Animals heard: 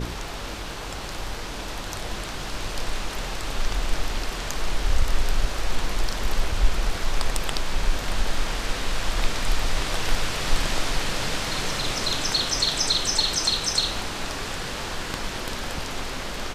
Ovenbird